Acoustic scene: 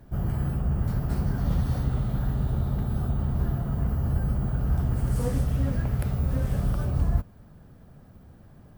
bus